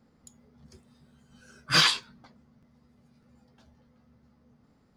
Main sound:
sneeze